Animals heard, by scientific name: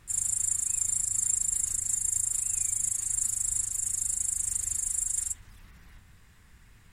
Tettigonia cantans